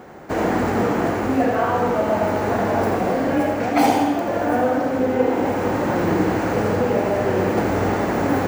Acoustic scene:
subway station